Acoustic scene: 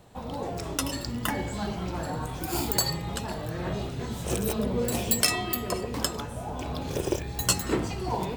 restaurant